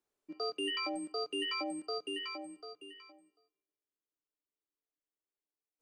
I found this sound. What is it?
beeps in rhythm made with a computer. recorded and edited with logic synth plug ins.